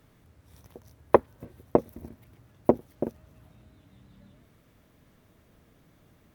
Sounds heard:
walk and footsteps